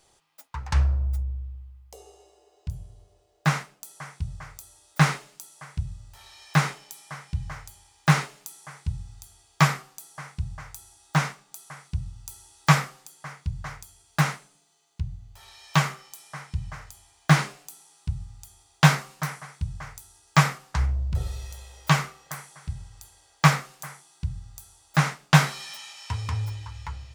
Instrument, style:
drum kit, country